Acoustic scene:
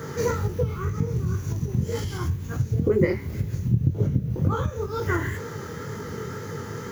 park